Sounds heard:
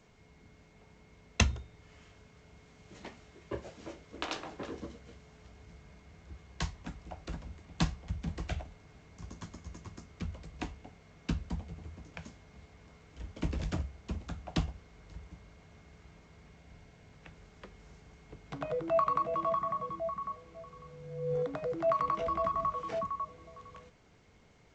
keyboard typing, light switch, phone ringing